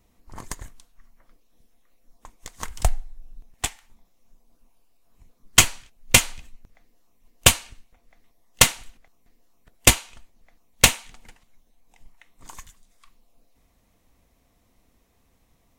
A recording of a toy gun being fired.
mag, shoot, toy, magazine, bb-gun